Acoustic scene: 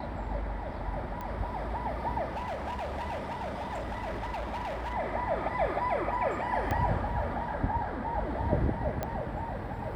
residential area